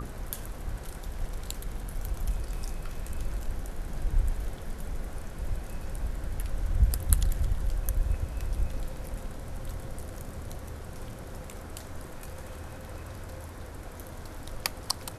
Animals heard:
Tufted Titmouse